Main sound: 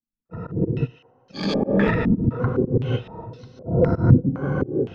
cough